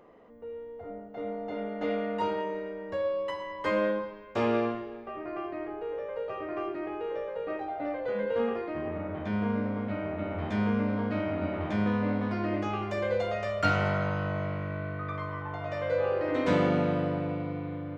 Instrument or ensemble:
solo piano